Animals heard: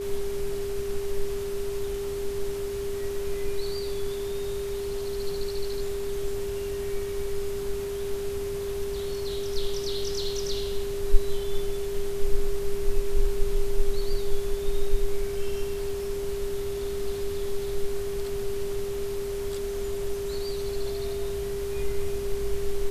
Eastern Wood pewee, Ovenbird, Pine Warbler, Wood Thrush